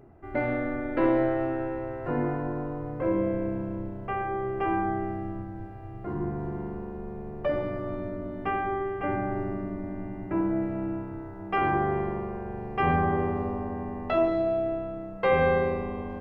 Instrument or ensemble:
solo piano